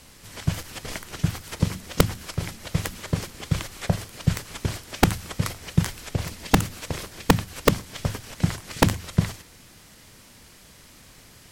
carpet 16c trekkingshoes run
Running on carpet: trekking shoes. Recorded with a ZOOM H2 in a basement of a house, normalized with Audacity.
footstep, footsteps, steps